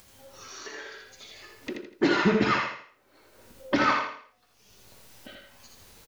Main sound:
cough